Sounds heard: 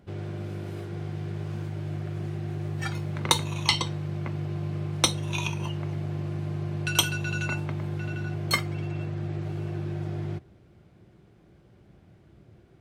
cutlery dishes, microwave, phone ringing